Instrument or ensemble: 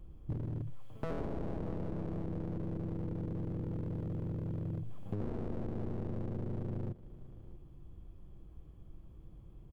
electric guitar